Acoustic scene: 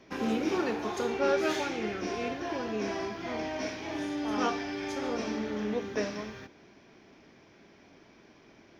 restaurant